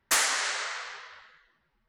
stairway to ir1NR
Recorded with cap gun and DS-40. Most have at least 2 versions, one with noise reduction in Cool Edit and one without. Some are edited and processed for flavor as well. Most need the bass rolled off in the lower frequencies if you are using SIR.
response, ir, impulse, convolution, reverb